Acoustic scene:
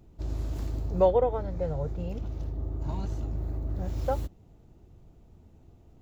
car